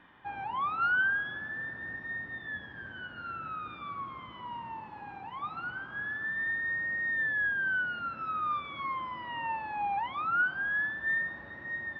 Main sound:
siren